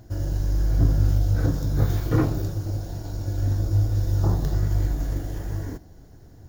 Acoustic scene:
elevator